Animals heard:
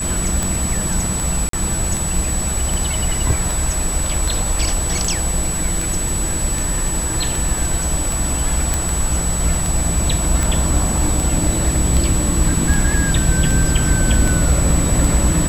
Brubru